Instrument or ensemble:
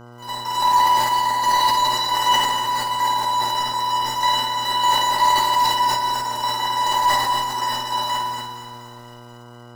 dan tranh